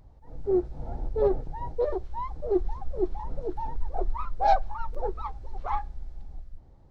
wipe glass window - clean
The sound a cloth makes when you're cleaning glass. Simple as that. I think I recorded this with my Zoom H4